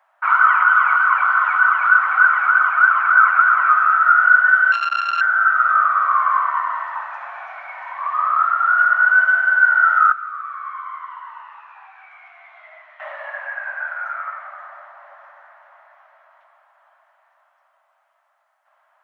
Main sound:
siren